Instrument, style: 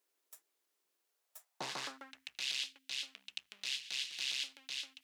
drum kit, rock